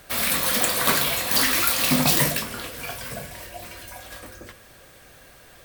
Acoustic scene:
restroom